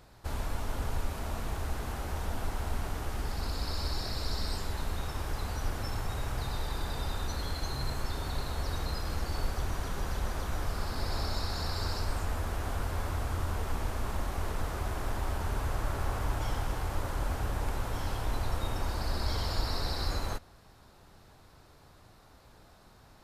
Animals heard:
Blackburnian Warbler, Pine Warbler, Winter Wren, Yellow-bellied Sapsucker